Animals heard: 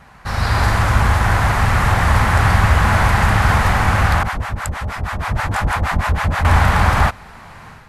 Common Yellowthroat